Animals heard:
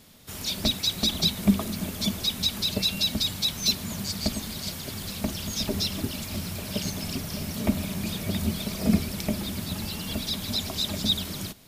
Scarlet-chested Sunbird